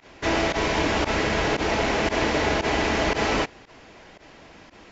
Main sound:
fan